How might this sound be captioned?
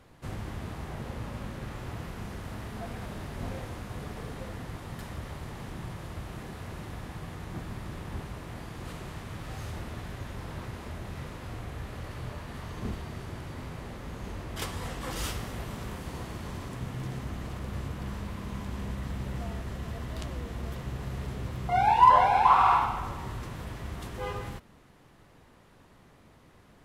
AMB Trafic Ville
Dans une rue de Mexico
In a Street in Mexico City
Ambiance, City, Mexico, Trafic, Ville